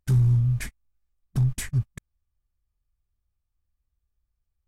Beatbox 01 Loop 015b DaBoom@120bpm
Beatboxing recorded with a cheap webmic in Ableton Live and edited with Audacity.
The webmic was so noisy and was picking up he sounds from the laptop fan that I decided to use a noise gate.
This is a cheesy beat at 120bpm with a big boom kick.
Several takes and variations. All slightly different.
beatbox, boomy, loop, boom, Dare-19, bass, bassdrum, 120-bpm, kick, noise-gate, rhythm